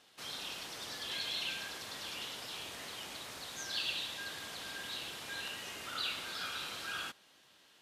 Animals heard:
American Crow, Blue Jay, Chipping Sparrow, Ovenbird, Red-eyed Vireo